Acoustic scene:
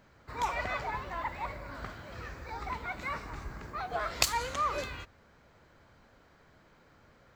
park